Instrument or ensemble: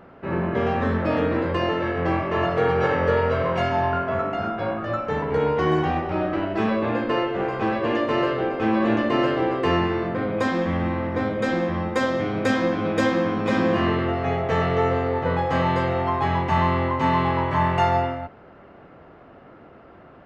solo piano